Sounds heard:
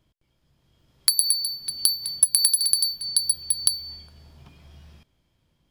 glass, bell